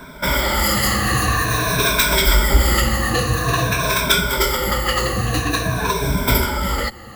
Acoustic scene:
cafe